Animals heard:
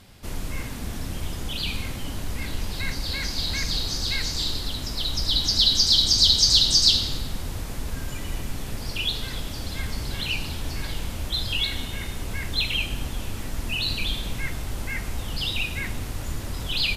Ovenbird, Red-eyed Vireo, White-breasted Nuthatch